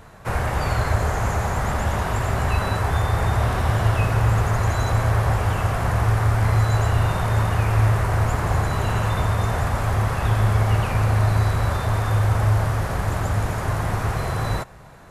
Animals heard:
Baltimore Oriole, Black-capped Chickadee